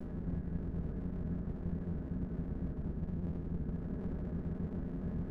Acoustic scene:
residential area